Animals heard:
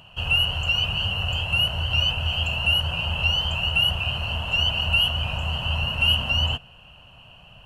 Northern Cardinal